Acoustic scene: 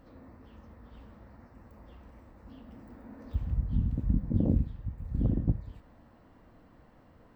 residential area